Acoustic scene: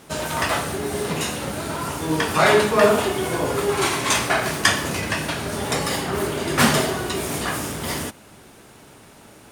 restaurant